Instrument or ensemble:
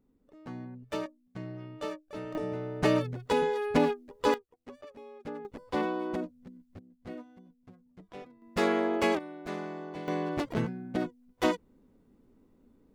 acoustic guitar